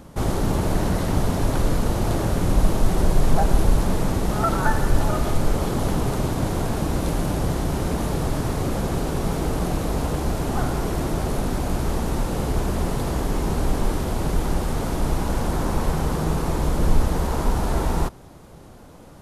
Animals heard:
Canada Goose